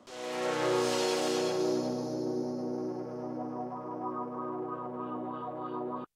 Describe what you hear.
Wobble Slicer B3
Wobble Slicer Pad